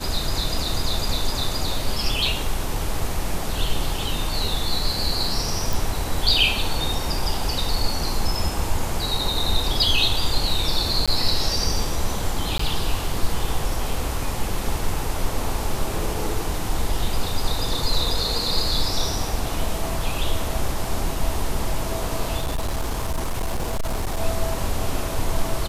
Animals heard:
Black-throated Blue Warbler, Ovenbird, Red-eyed Vireo, Winter Wren